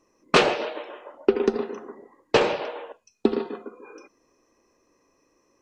natural delay percussion
This is percussion in an empty swimming pool in Essen, Germany. The empty pool gives it a natural 3-time delay. Recorded with a Grundig tape-recorder about 1987.
Today (in 2018) the swimming-pool is filled up with sand and is part of a beach-bar